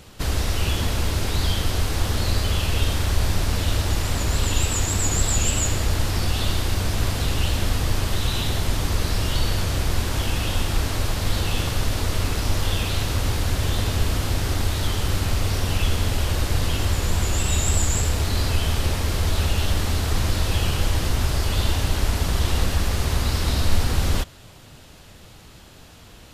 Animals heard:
Black-and-white Warbler, Red-eyed Vireo